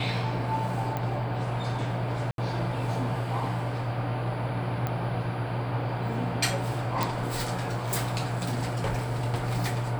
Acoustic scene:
elevator